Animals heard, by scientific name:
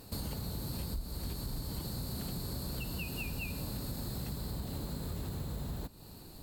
Neocicada hieroglyphica